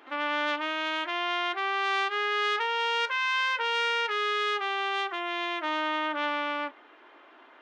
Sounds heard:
trumpet, brass instrument, musical instrument, music